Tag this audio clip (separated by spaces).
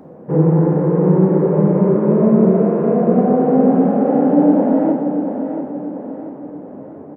alarm ambulance apocalypse creepy distance haunting scary siren sound spooky unsettling